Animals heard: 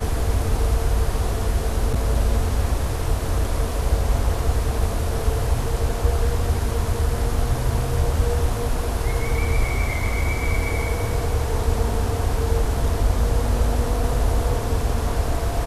Pileated Woodpecker